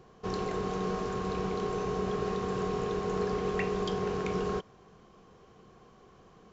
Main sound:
pump